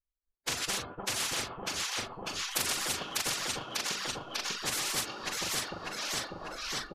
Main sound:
cough